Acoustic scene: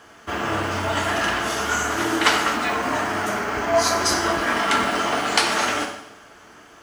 bus